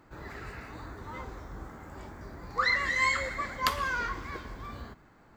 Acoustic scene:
park